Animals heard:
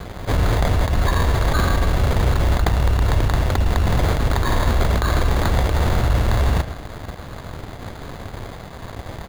American Robin